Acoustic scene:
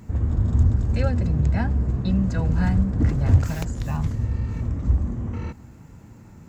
car